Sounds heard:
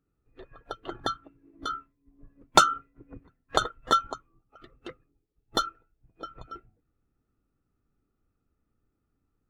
chink and clink, glass